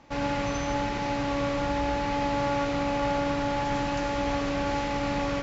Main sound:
fan